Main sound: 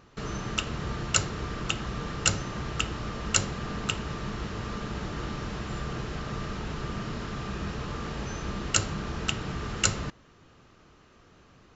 valve